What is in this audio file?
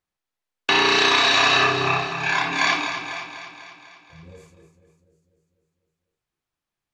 Demolition site metal pipe in concrete hole + Gravity.